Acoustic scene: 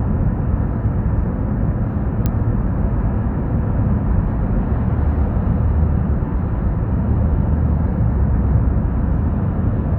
car